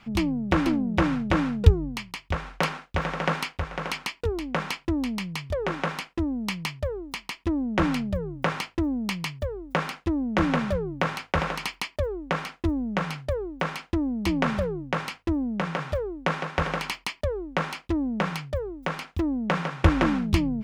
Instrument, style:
drum kit, latin